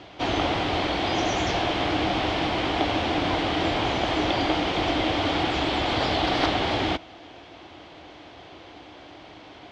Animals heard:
American Redstart, Black-and-white Warbler, Magnolia Warbler